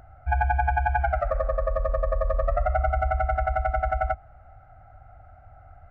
drum and bass synth loop dnb 170 BPM FM wobble